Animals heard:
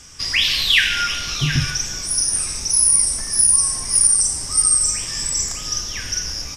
Dusky-throated Antshrike, Screaming Piha